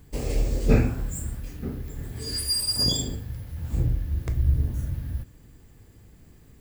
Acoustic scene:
elevator